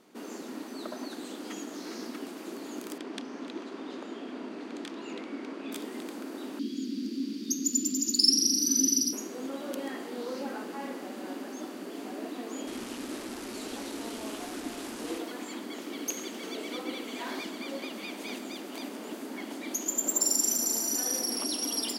20160308 05.tropical.day
Dawn ambiance in a tropical, rural area, with insects, bird callings, some voices, and bubbling noise from a nearby hot tub. Recorded at Puerto Iguazu (Misiones, Argentina) using Soundman OKM capsules into FEL Microphone Amplifier BMA2, PCM-M10 recorder